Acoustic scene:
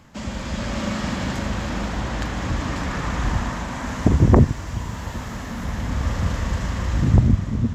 street